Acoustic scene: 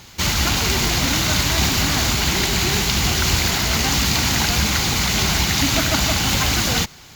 park